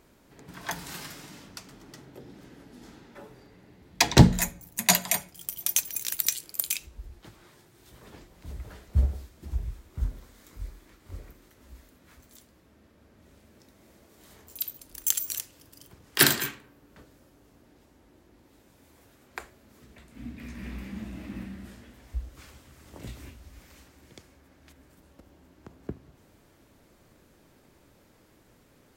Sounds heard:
door open close, footsteps, keychain